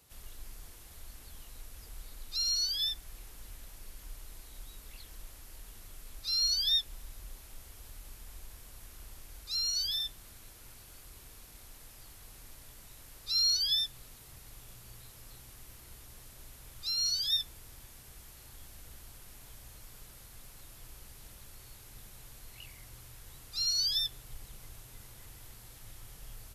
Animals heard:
Eurasian Skylark, Hawaii Amakihi